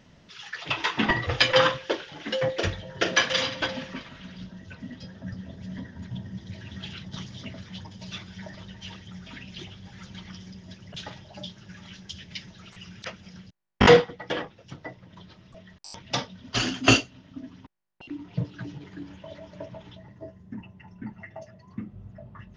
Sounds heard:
cutlery dishes, running water